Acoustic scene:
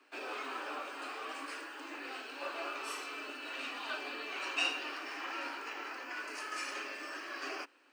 restaurant